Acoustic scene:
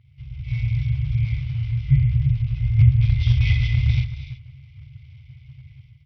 elevator